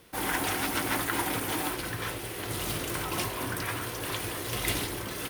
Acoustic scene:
kitchen